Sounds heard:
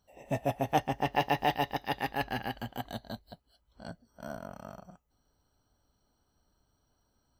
laughter, human voice